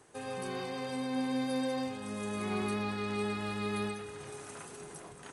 sound of ...
future, radio, sounds, space, star, SUN, wave